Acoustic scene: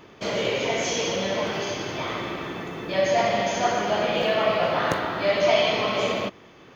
subway station